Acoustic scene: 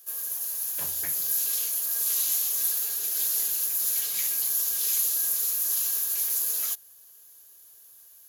restroom